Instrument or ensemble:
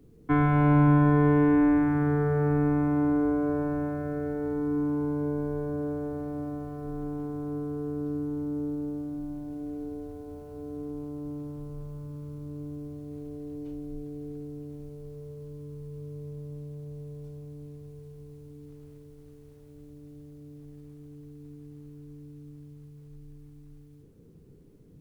grand piano